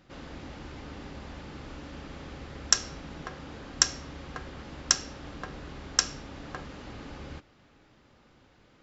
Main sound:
valve